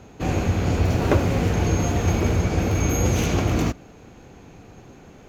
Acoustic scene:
residential area